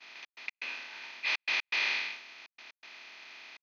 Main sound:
sniff